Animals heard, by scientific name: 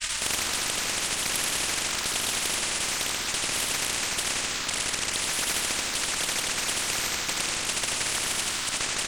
Boana bischoffi, Leptodactylus latrans, Scinax perereca